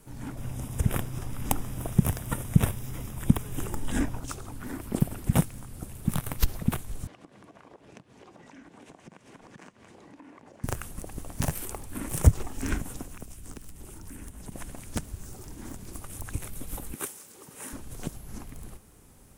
Recording of a horse grazing a grass in a field